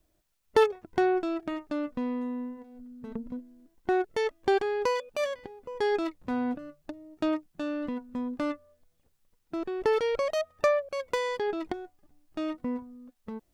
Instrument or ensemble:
acoustic guitar